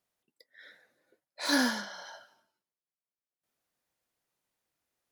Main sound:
sigh